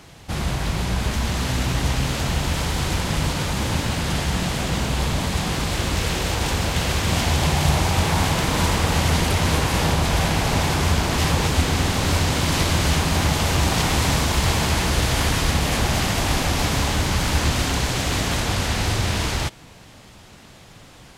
Rainy street in Maribor
A rainy afternoon in Maribor. Different vehicles passing and stopping at the traffic light. Rain and some soft thunder.
field-recording, traffic, rain, city, ambience, cars